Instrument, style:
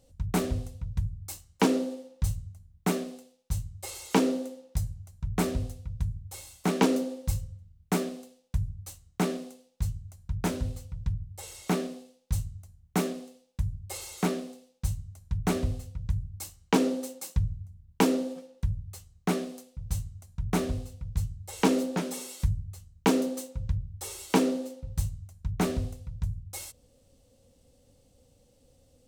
drum kit, funk